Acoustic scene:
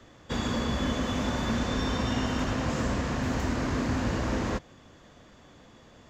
subway station